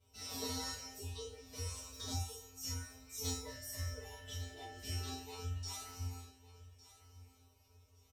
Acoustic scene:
car